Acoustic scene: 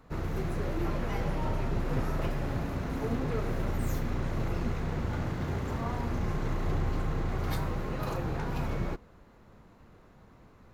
subway